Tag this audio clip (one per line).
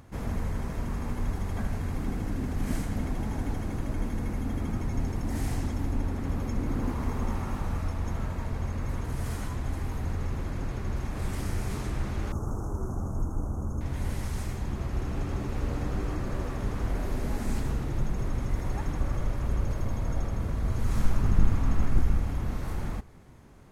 ambience
ambient
atmosphere
field-recording
macao
soundscape